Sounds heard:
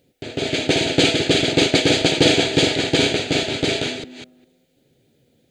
snare drum, drum, percussion, musical instrument, music